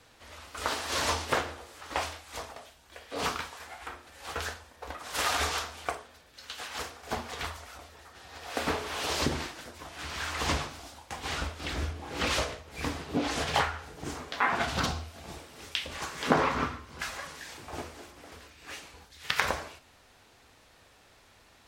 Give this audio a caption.
Sounds of putting on a wetsuit with extra squeaks and rubs to get different sounds out of it.